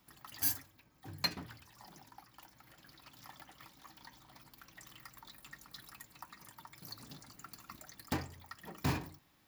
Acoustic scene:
kitchen